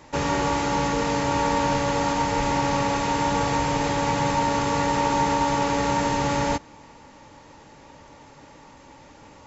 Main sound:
fan